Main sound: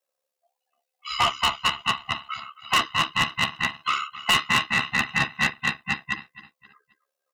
laughter